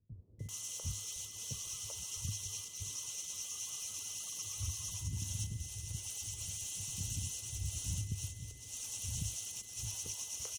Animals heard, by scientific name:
Cicada orni